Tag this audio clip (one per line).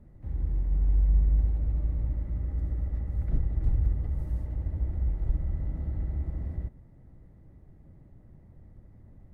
car
interior
rolled
up
windows